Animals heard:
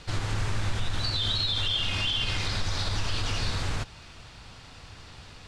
Ovenbird, Red-eyed Vireo, Veery